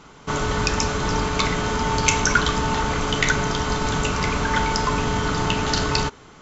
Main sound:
pump